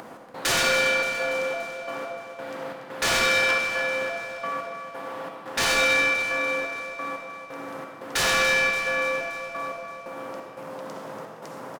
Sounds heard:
church bell, bell